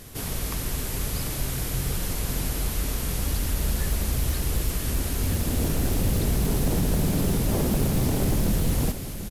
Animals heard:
Hawaii Amakihi